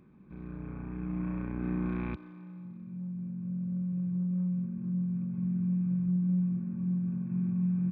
fade-distorsion
created live on laney vc30 with telecaster, tc delay, mxr disto+, ernieball volume - excerpt sample from my Black Bird EP
ambient, delay, distortion, guitar, space